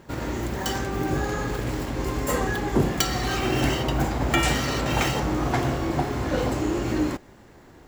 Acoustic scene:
restaurant